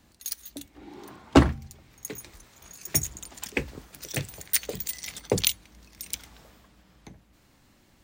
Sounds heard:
door open close, footsteps, keychain, wardrobe drawer open close